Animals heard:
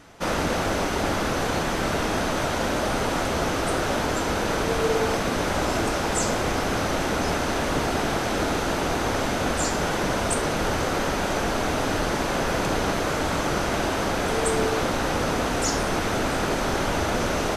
Rufous-capped Warbler